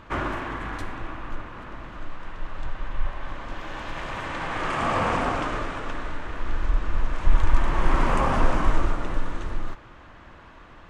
Street at night
Ambience of a street in Versailles at night, with cars passing by.
{"fr":"Rue la nuit","desc":"Ambiance d'une rue versaillaise la nuit, avec des voitures qui passent.","tags":"rue nuit voiture versailles"}
car, night, street, versailles